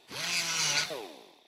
Straight die grinder - Grind 1
Unbranded straight die grinder grinding steel once.
work, 80bpm, 2beat, one-shot, metalwork, straight-die-grinder, labor, pneumatic-tools, pneumatic, grind, crafts, air-pressure, tools, motor